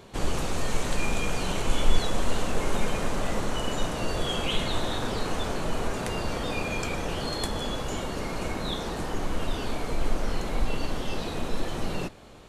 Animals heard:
Iiwi